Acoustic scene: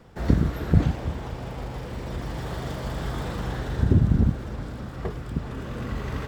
street